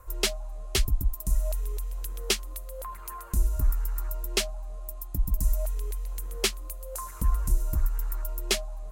Sparkling ending
Sparkling elements from ASR-X-PRO Soundbank, loopable
kick, streophonic, ASRX, sparkling